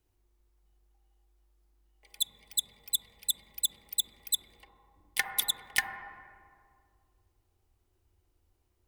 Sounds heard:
mechanisms